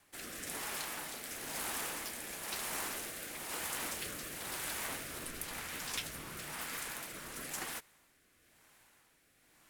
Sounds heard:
rain, water